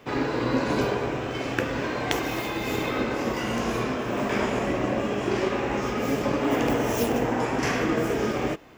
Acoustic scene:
crowded indoor